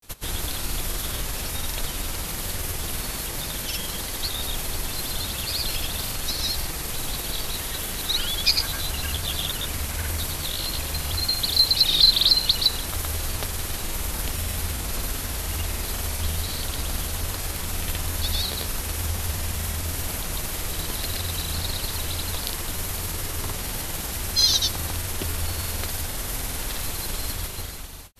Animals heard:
Erckel's Francolin, Eurasian Skylark, Hawaii Amakihi